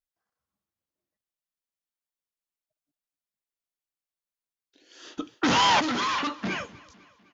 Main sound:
cough